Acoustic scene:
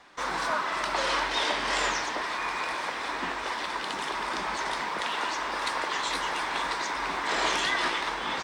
park